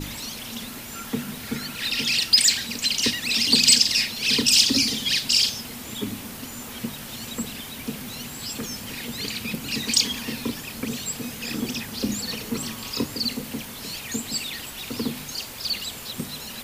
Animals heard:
White-browed Sparrow-Weaver